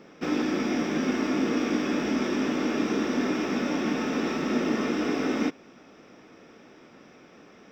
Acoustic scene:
subway